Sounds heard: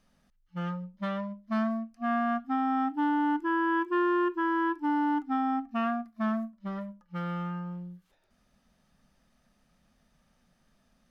wind instrument and woodwind instrument, musical instrument, music